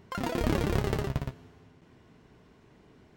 Game Sounds 1
You may use these sounds freely if
you think they're usefull.
(they are very easy to make in nanostudio)
I edited the mixdown afterwards with oceanaudio.
33 sounds (* 2)
2 Packs the same sounds (33 Wavs) but with another Eden Synth
19-02-2014
game, effects, effect, sound